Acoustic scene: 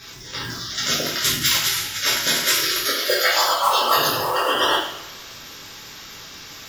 restroom